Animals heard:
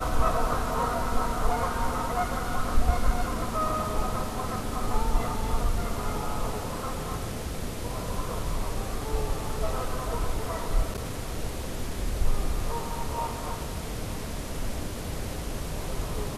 Canada Goose